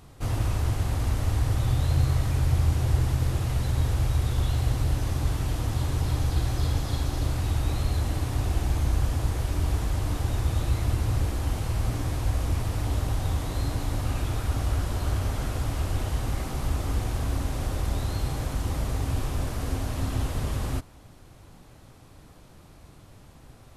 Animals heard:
Eastern Wood-Pewee, Ovenbird